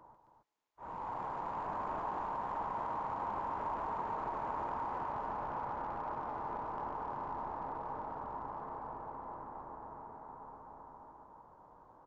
Manufactured Wind Effect. Pink noise with a Low Pass Filter and Reverb Effects
air, blow, generated, noise, wind